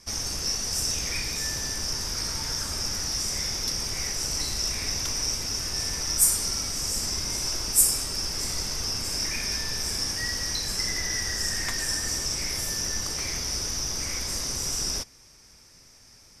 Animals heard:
Black-faced Antthrush, Collared Trogon, Gray Antbird, Little Tinamou